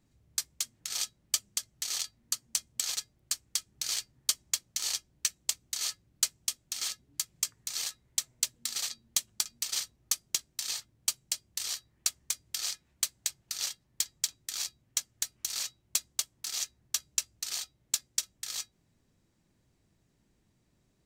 YVONNE cheesegrater
The sound of a cheesegrater for music.
cheesegrater, kitchen, percussion